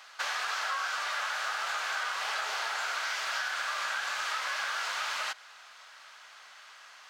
geese copake farmland 2
Rural ambience and increasingly loud Canadian geese (Branta canadensis) near the hamlet of Copake Falls, in rural upstate New York, USA, in October, at dusk. Geese gather and call to one-another in the distance, and their activity comes closer and becomes louder as they fly by directly overhead. Crickets and other nocturnal insects chirp in the nearby vicinity. In the distance, the rapids of a stream and far-off highway traffic. A car approaches in the final seconds of the recording.
High-pass EQ and very moderate compression applied. Recorded with a Sony PCM-D50 with mics in their wide position.
I also have a version of this file that has not been EQ'd or compressed, which preserves more of a low-frequency roar in the background.
(2 of 2)
new-york, evening, farmland, crickets, ambient, rural, canadian-geese, geese, columbia-county, copake, ambience